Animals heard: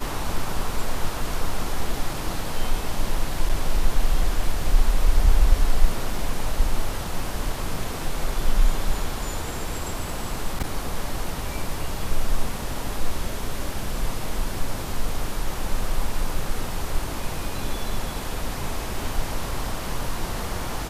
Golden-crowned Kinglet, Hermit Thrush